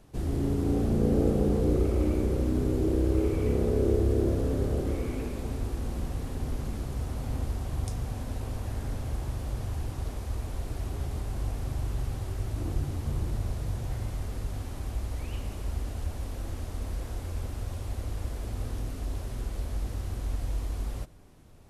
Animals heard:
Great Crested Flycatcher